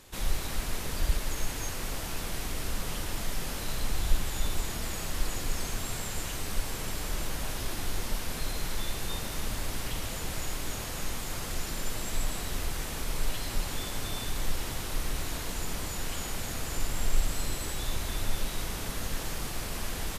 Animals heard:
Dusky Flycatcher, Golden-crowned Kinglet, Mountain Chickadee, Western Tanager